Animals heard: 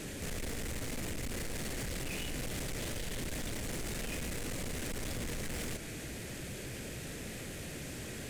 Ovenbird, Red-eyed Vireo